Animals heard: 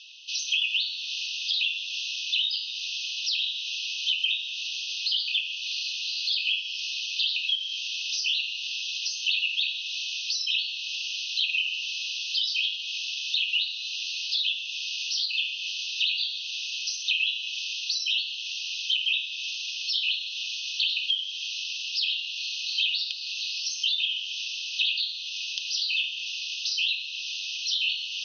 Black-throated Blue Warbler, Red-eyed Vireo